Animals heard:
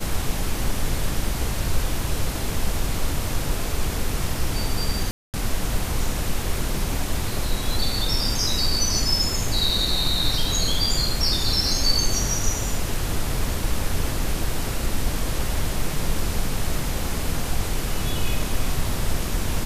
Black-throated Green Warbler, Hermit Thrush, Winter Wren